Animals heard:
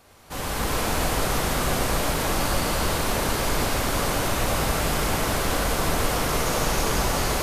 Dusky Flycatcher, Wilson's Warbler